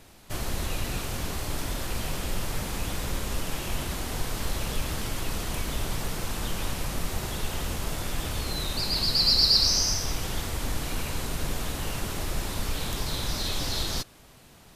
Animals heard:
Black-throated Blue Warbler, Ovenbird, Red-eyed Vireo